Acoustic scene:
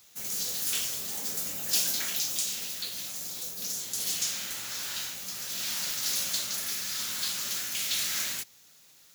restroom